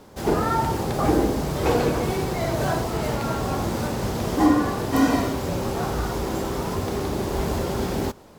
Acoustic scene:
restaurant